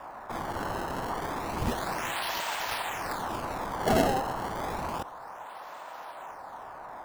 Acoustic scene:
park